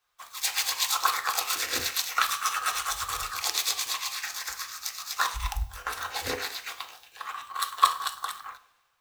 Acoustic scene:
restroom